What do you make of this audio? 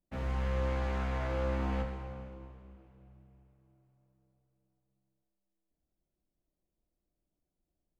2braaaam1 ir
A collection of "BRAAAMs" I made the other day. No samples at all were used, it's all NI Kontakt stock Brass / NI Massive / Sonivox Orchestral Companion Strings stacked and run through various plugins. Most of the BRAAAMs are simply C notes (plus octaves).
fanfare, soundtrack, film, movie, mysterious, battle, epic, hollywood, rap, suspense, scifi, strings, trailer, brass, braaam, orchestral, arrival, inception, hit, dramatic, cinematic, tension, heroic